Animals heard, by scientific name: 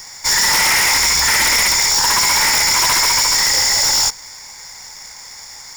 Boana albopunctata